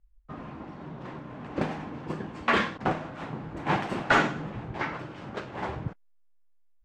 strong sound wind